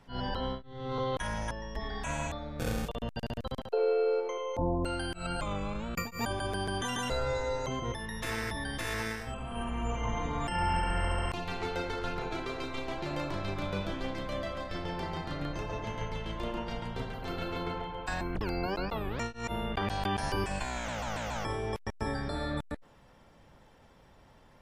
We Wish You a Merry Christmas Remix